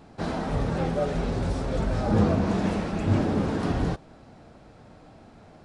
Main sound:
speech